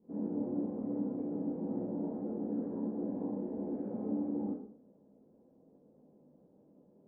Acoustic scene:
restroom